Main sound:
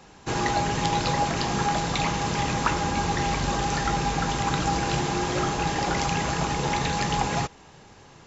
pump